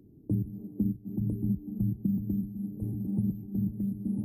120 Chopped proposal
A chopped pad sound with some further treats
120-bpm, bassy, chopped, drum, loop, lpf, processed, rhythm